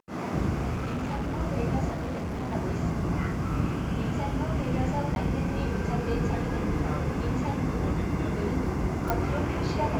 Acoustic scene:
subway